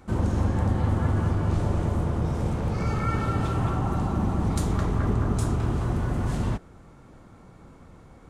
Supermarket checkout mixdown dub delay
Supermarket in Great Yarmouth recording put through a dub delay
yarmouth, delay, nnsaca, norfolk, reverb, great, dub, echo